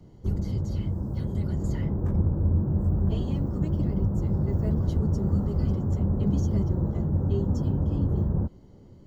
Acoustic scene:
car